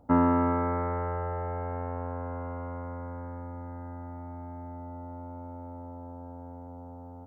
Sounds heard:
piano, keyboard (musical), musical instrument, music